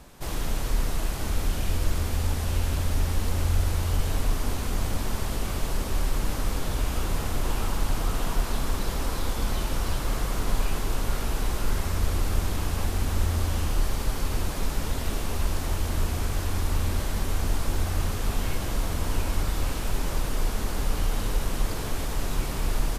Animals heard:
Ovenbird